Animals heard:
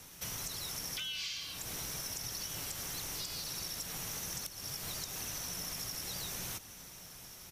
Egyptian Goose